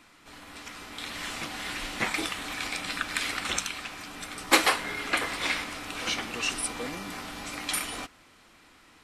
cash desk in Lidl 180910
18.09.2010: about 20.30 in Lidl supermarket on Fabryczna street in Poznan. The sound event of paying for shopping. Audible are: beeping of light pen, voice of cashier, packing of shopping